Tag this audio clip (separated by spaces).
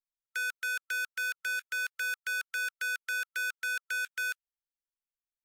alarm digital error fuel glitch plane problem